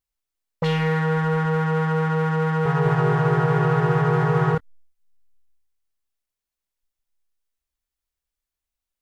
SW-PB-bass1-Eb3
This is the first of five multi-sampled Little Phatty's bass sounds.
moog, fat, envelope, analog, bass, synthesizer, little, phatty